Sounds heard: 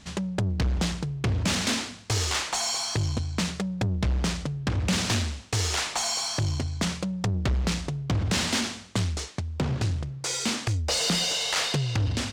drum kit, percussion, musical instrument, music